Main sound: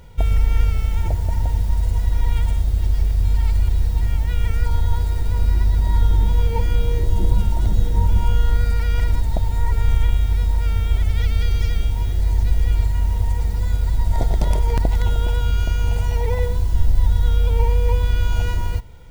mosquito